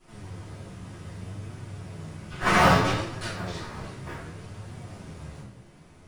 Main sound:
insect buzz